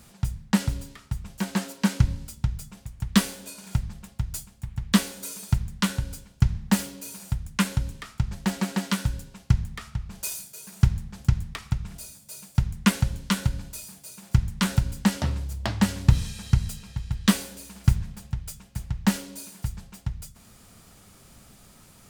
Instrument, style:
drum kit, rock